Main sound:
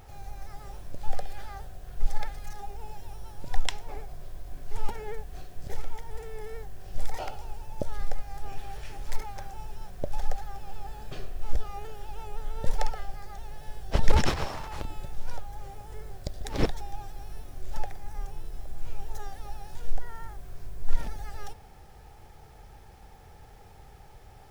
mosquito